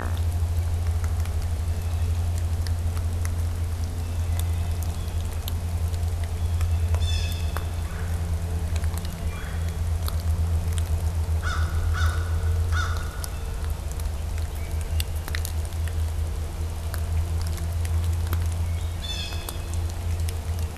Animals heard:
American Crow, Blue Jay, Red-bellied Woodpecker